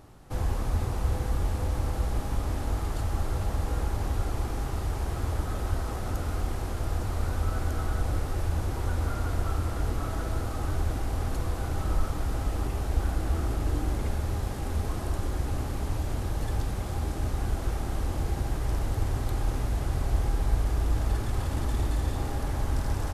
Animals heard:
Canada Goose